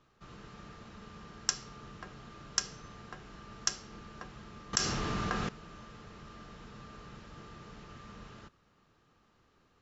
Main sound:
valve